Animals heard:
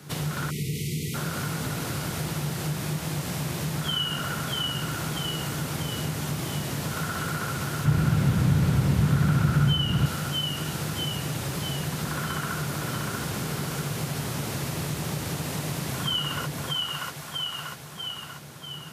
Downy Woodpecker, Hermit Thrush